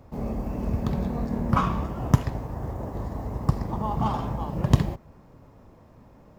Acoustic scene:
park